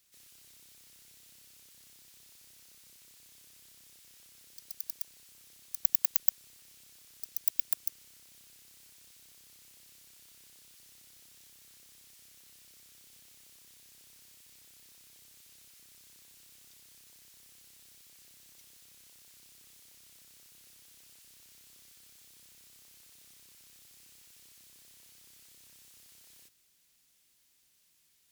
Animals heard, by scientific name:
Metaplastes ornatus